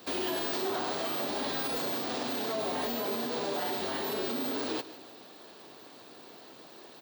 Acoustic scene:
cafe